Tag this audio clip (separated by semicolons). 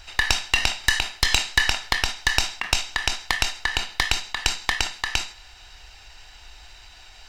130-bpm; acoustic; ambient; beam; beat; beats; board; bottle; break; breakbeat; cleaner; container; dance; drum; drum-loop; drums; fast; food; funky; garbage; groovy; hard; hoover; improvised; industrial; loop; loops; lumber; metal; music